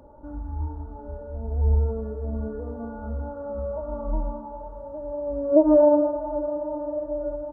I recorded a mosquito and had it fly around in a grand church
afterwards. After a while the little animal is joined by another one
and they sing together for a few seconds.(Mosquito recorded with my
solid state recorder.)
buzzing, church, insect, mosquito, praying, preying